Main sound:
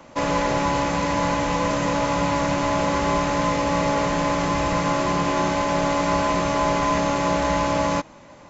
fan